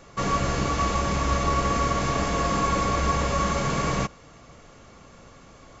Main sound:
fan